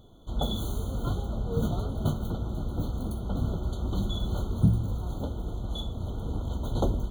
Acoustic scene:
bus